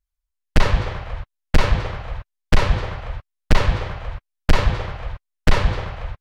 A mono simulation of 8 sequential mine blasts created in response to a request by metalmelter.